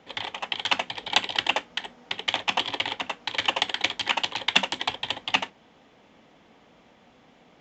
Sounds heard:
typing, domestic sounds and home sounds